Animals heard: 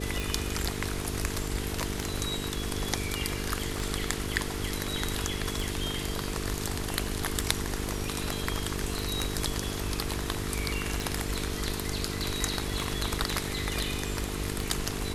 Black-capped Chickadee, Northern Cardinal, Wood Thrush